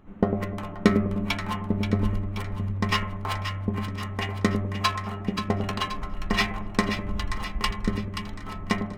05 metal kicks fast
me kicking in a huge metal structure up in a mountain + distant birds and ambiance.